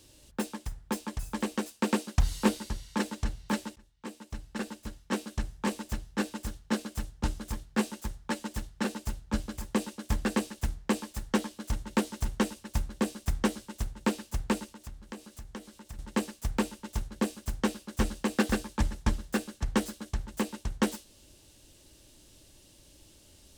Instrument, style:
drum kit, country